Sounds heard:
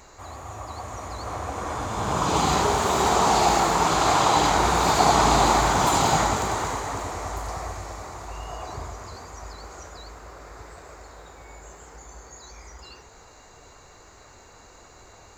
train, bird vocalization and bird call and bird song, rail transport, vehicle, bird, wild animals, animal